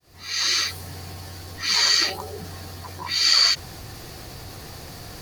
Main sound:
sniff